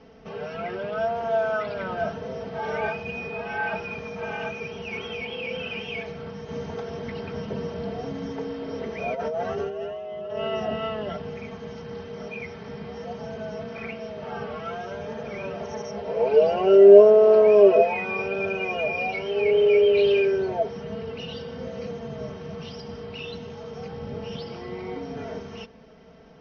201009.dusk.ambiance.00
Mono ambiance take recorded at dusk in Doñana National Park, S Spain. Roaring of male Red-deer can be clearly heard, along with some insects and bird calls. Mic was a Sennheiser ME62 on a K6 system. The site is by a pond, so the noise of animals splashing and drinking can be heard every now and then.
donana, field-recording, insects, male, mediterranean, nature, red-deer, rutting, scrub, summer, voice